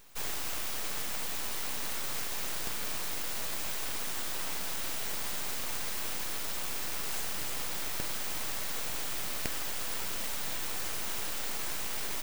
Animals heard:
Hawaii Amakihi